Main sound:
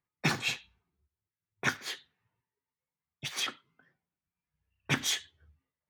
sneeze